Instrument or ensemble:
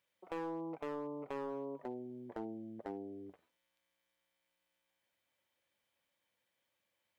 electric guitar